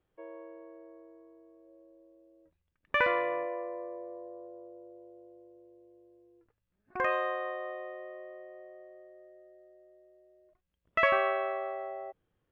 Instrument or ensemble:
electric guitar